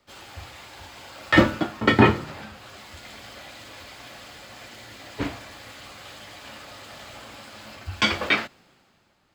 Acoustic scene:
kitchen